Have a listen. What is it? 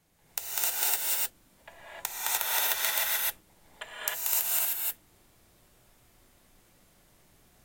MECHLock clicky noise combination lock
Clicky noise from a combination lock. Recorded with ZOOM H6, XYH-6.
click-sound, clicky, combination-lock, field-recording, lock, safe